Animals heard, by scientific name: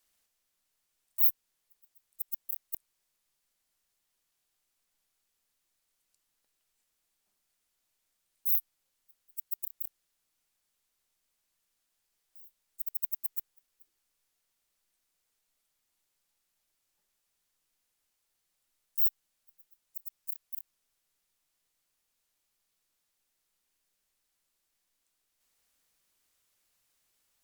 Poecilimon antalyaensis